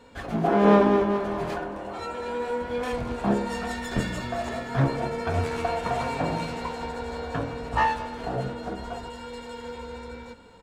Electroacustic bass played with bow and using a third bridge